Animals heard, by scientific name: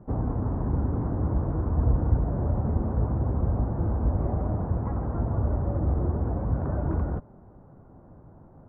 Tettigonia viridissima